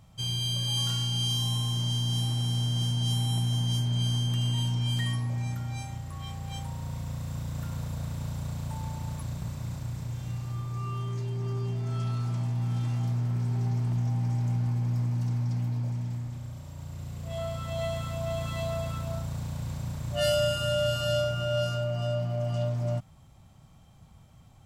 Machine Music Box
This is a piece I created combining the sound of my mother's music box being wound and played twice, alone with two projection machines, and a parrot harmonic that my father gave me.